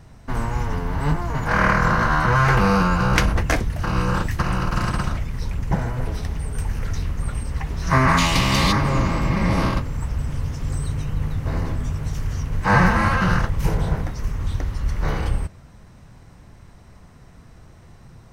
Boat Ramp
Large metal wheel rolling on a track supporting the loading ramp of an old ferry boat. Recorded with a Sony MZ-RH1 Mini disc and unmodified Panasonic WM-61 electret condenser microphone capsules.
ramp, gate, dock, boat, loop, door, creaking, field-recording, creak, ferry